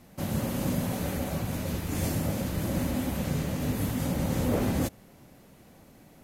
5 minutes of noises recorded late in the evening in a car vestibule of a suburban train near Moscow, Russia. Tascam DR-05 has been used for recording. Killed frequencies above 19kHz (DR-05 appears to have a nasty noisy peak somewhere above it), and boosted side channel a bit. Enjoy, and don't forget to comment.
field-recording, late-night, inside-train, car-vestibule, suburbs, suburban-train, train